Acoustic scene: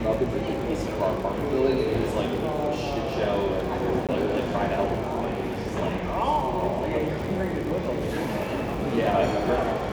crowded indoor